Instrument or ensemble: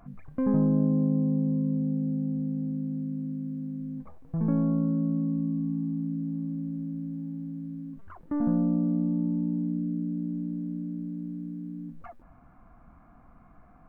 electric guitar